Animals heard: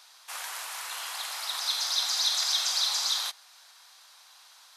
Ovenbird